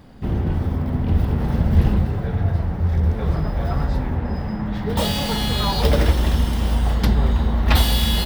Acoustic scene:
bus